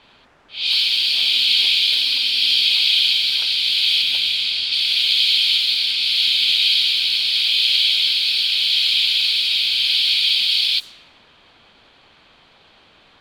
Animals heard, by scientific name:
Psaltoda moerens